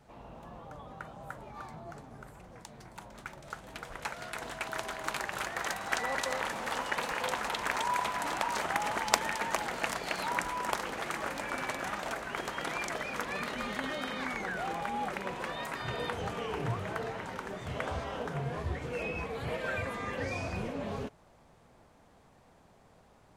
The end of the annual fireworks at the start of the fair in September in Hasselt, Belgium. This is the only part of my recording in which the noise called music didn't destroy the beautiful sound of the exploding stuff in the air. When it's finished, people start applauding. The recording was made with a Marantz PMD670 and an Audio Technica AT825, standing in the crowd at a few hundred metres from the bridge from where the fireworks where fired.